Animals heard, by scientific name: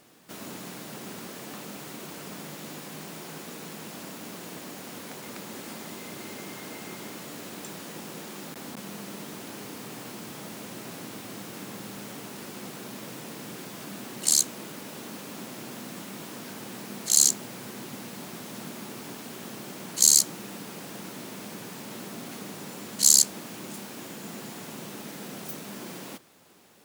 Chorthippus brunneus